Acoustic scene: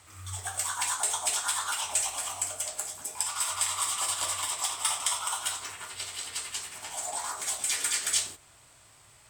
restroom